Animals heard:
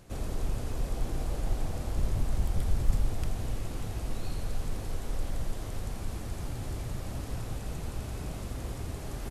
Eastern Phoebe